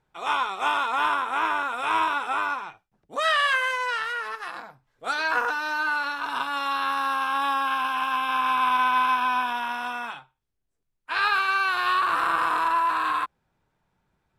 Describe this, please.
Iwan Gabovitch - Scream
Scream of pain, falling or other emotions of a character in a war video game.